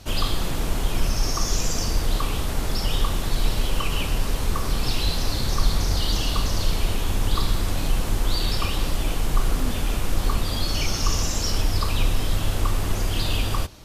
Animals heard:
Black-throated Green Warbler, Northern Parula, Ovenbird, Red-eyed Vireo, Unknown Mammal